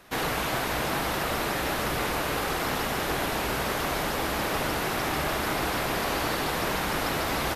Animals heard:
American Pipit